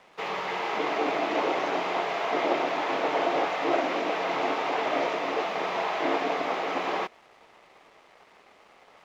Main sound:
pump